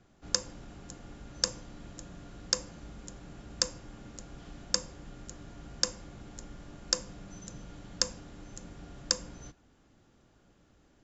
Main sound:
valve